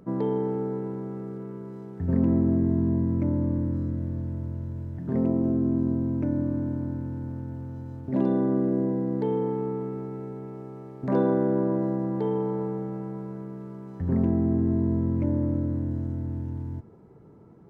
Lofi Downtempo Keyboard / Rhodes Loop Created with Korg M3
80 BPM
Key of C Major
Portland, Oregon
May 2020
loop, keyboard, dark, chill, korg, lofi, rhodes, digital, downtempo, 80BPM, piano, keys